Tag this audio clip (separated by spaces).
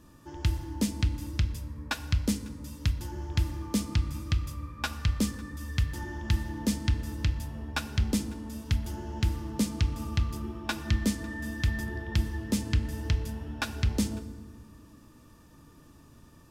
chillout cyber d e f love meh my-loss processed sci-fi Tin-flute type-beat Valentines-Day vocals